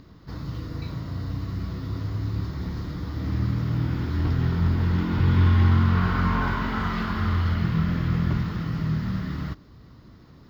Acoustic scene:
street